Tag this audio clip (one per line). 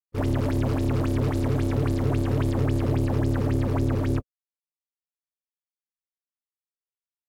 loop
effect
dubstep
110
dub-step
club
noise
sub
porn-core
wub
dub
beat